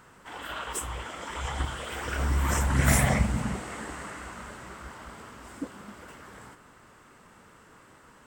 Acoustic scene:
street